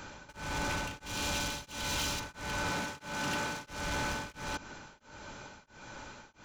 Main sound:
pump